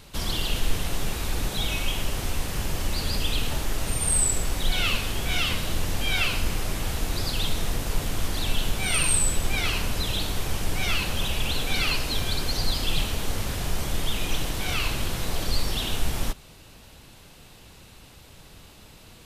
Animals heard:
American Robin, Blue Jay, Common Yellowthroat, Red-eyed Vireo